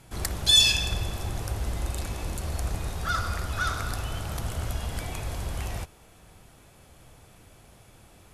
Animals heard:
American Crow, Blue Jay